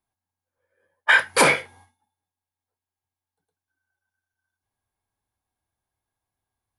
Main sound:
sneeze